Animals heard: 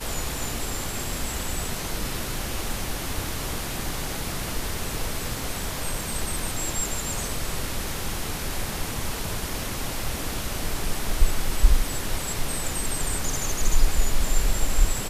Golden-crowned Kinglet